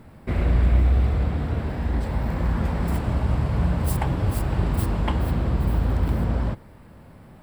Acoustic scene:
residential area